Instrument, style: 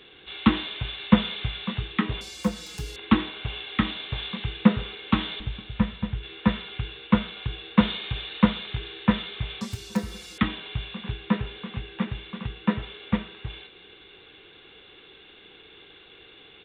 drum kit, rock